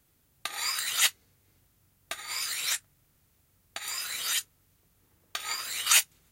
20080103.knife.sharpening
noise of a knife blade being sharpened
sharpening, sword, threatening, blade, knife